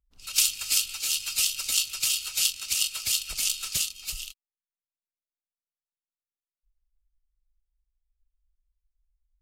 OWI Coffee bean shaking
shaking a large coffee jar
coffee, jar, shake, shaked, shaking